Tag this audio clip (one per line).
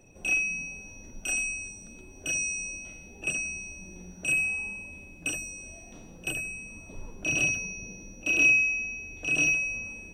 despertador
efectos
reloj
sonoros